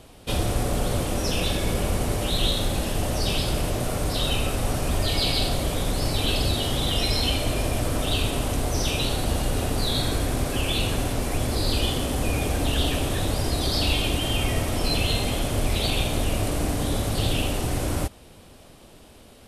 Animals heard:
Red-eyed Vireo, Veery